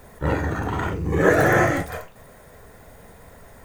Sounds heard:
growling, dog, domestic animals and pets, animal